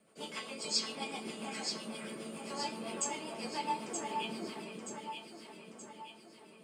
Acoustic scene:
subway